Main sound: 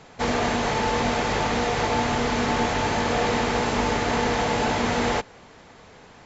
fan